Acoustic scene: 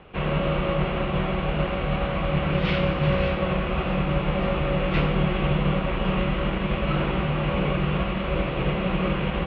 elevator